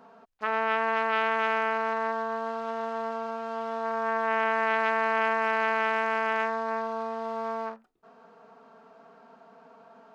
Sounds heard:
trumpet, brass instrument, musical instrument, music